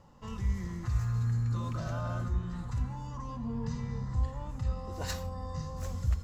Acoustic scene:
car